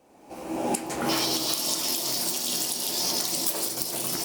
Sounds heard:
running water